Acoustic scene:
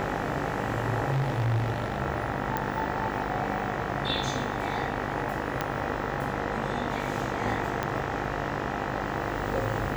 elevator